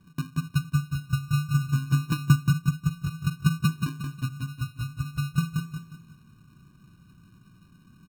phased agua
Hitting a almost empty 5 liter water bottle. making pitch changes by moving the bottle diagonally. processing: noise reduction, phaser.